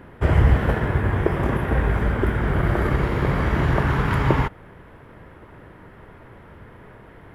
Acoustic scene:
street